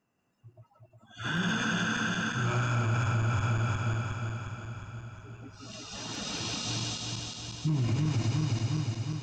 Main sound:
sigh